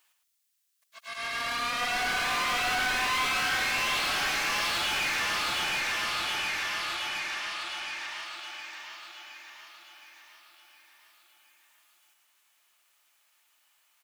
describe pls
Tortured violin to make something creepy
scratching, scratch, record